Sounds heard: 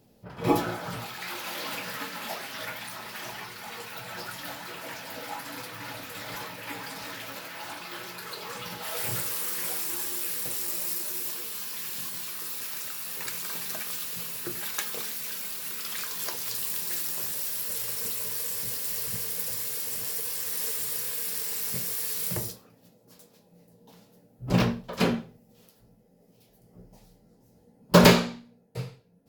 door open close, footsteps, light switch, running water, toilet flushing